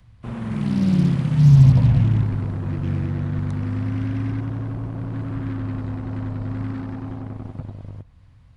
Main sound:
car